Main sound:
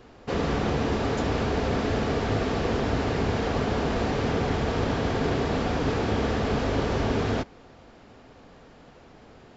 fan